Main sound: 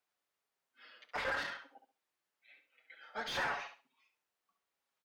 sneeze